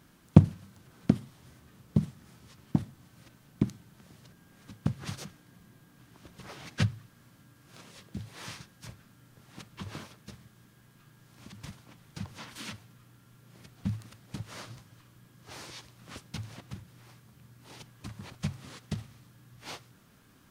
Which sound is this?
Footsteps, Solid Wood Rug, Male Boots, Medium Pace and Scuffs
Footsteps, male boots on solid wood with a rug, at a medium pace and scuffs
man, scuff, wood, foley, male, solid, footsteps